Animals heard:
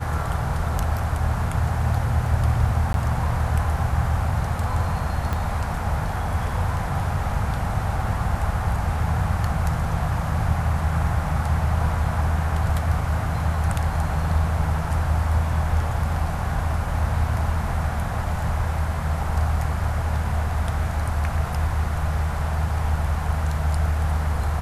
Song Sparrow